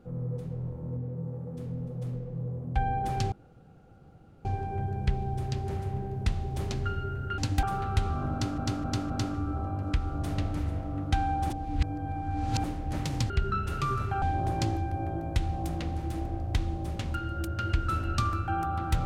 Heroes of the Moon
This is one of my better creations out here!
But i think you a deserve this wonderfull piece
I created this whole song with LogicX and several plugins and sample library
I own all content in this song so im free to give it away for free!
Alien, Aliens, ambient, Cello, cinematic, Electronic, Game-Creation, Hyperdrive, Instrument, movie, Noise, Orchestra, Outer, Outer-Space, Phaser, Sci-Fi, SciFi, song, Space, Spaceship, Spook, Violin, Warp